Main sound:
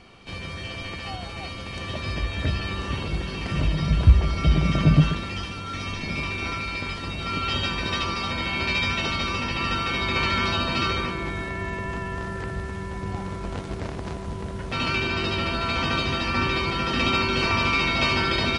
train